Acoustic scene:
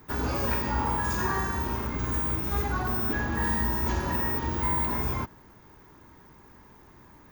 restaurant